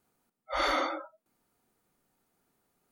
Male voice exhaling
breath, human, male, vocal, voice